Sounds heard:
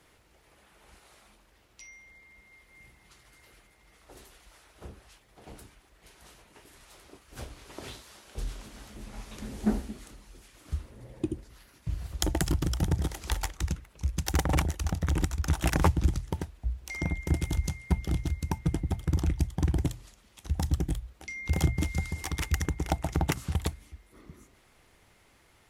footsteps, keyboard typing, phone ringing